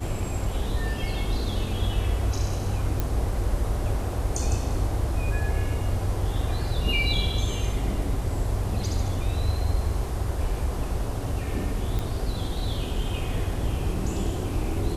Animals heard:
Veery, Wood Thrush